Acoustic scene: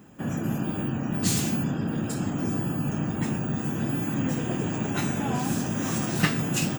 bus